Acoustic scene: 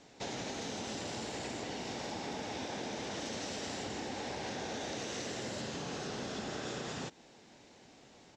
street